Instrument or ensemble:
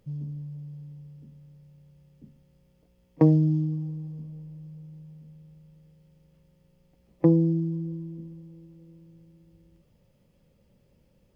electric guitar